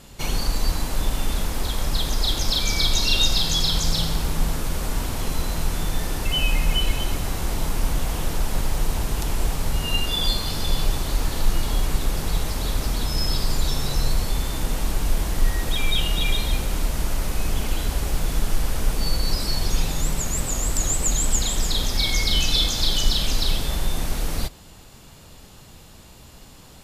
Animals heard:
Black-and-white Warbler, Black-capped Chickadee, Eastern Wood pewee, Hermit Thrush, Ovenbird